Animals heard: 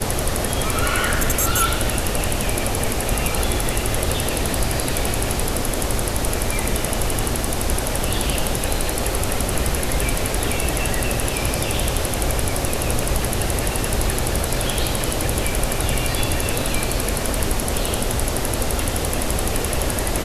Wood Thrush